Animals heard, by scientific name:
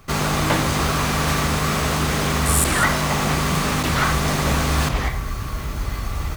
Acrometopa macropoda